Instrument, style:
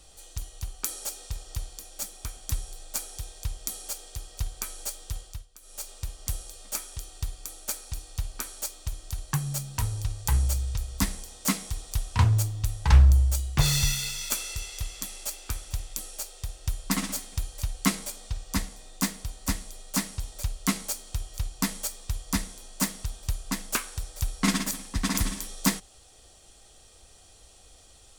drum kit, latin